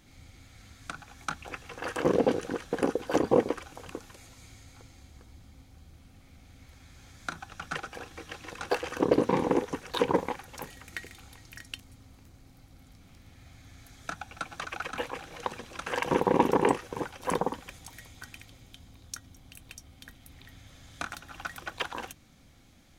coffee boiling
I recorded the sound of coffee machine boiling
boiling, machine, mtc500-m002-s14, coffee